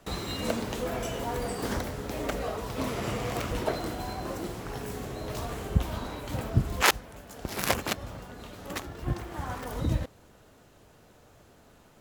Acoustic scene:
subway station